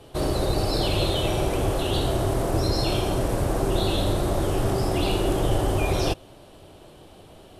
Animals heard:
Red-eyed Vireo, Veery